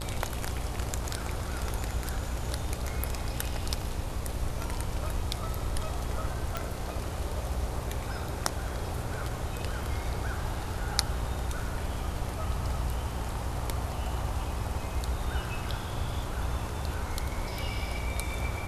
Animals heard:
American Crow, Blue Jay, Canada Goose, Downy Woodpecker, Pileated Woodpecker, Wood Thrush